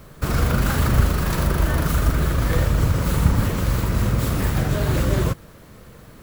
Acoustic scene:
residential area